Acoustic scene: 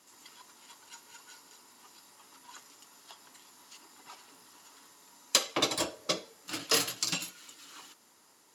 kitchen